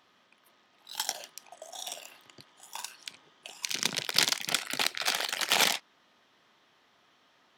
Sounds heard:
chewing and mastication